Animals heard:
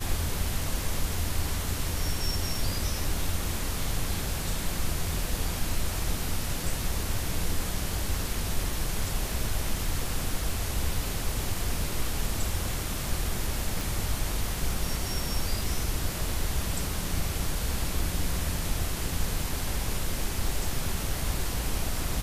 Black-throated Green Warbler